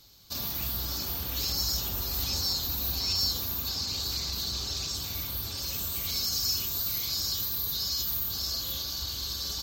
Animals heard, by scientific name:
Meimuna opalifera